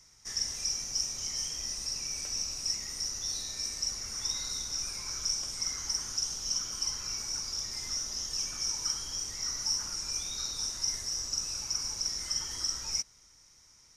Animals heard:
Buff-throated Woodcreeper, Hauxwell's Thrush, Piratic Flycatcher, Pygmy Antwren, Thrush-like Wren